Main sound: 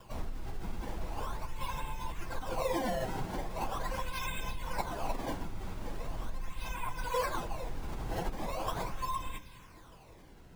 mosquito